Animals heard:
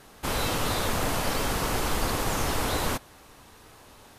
Mountain Chickadee, Red-breasted Nuthatch